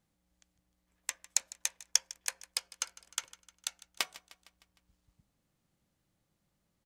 Toggle switches from an old LEADER NTSC Video Pattern and colorbar generator. Sennheiser ME66 to M Audio Delta
button, click, dial, switch